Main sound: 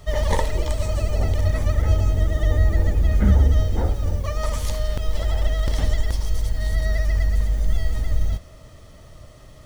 mosquito